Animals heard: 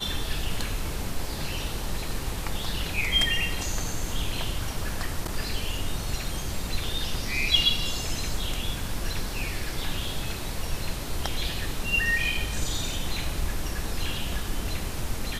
Blackburnian Warbler, Red-eyed Vireo, Wood Thrush